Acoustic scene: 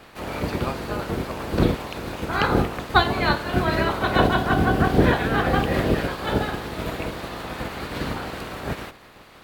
residential area